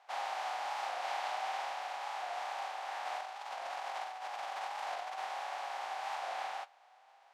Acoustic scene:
restroom